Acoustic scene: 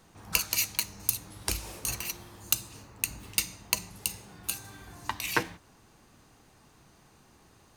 restaurant